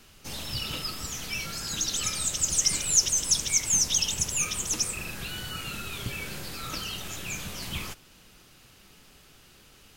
morning-birds short01
Recording taken in November 2011, at a inn in Ilha Grande, Rio de Janeiro, Brazil. Birds singing, recorded from the window of the room where I stayed. Strangely, the bird sounds here are better than the ones I recorded in the forest :P.
bird, birds, brazil, field-recording, ilha-grande, morning, rio-de-janeiro